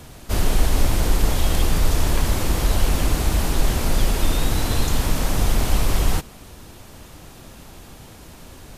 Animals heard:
Eastern Wood pewee